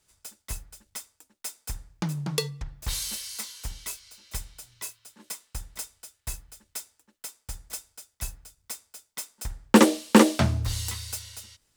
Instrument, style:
drum kit, neworleans